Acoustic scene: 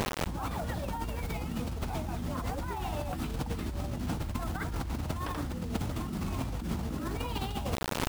park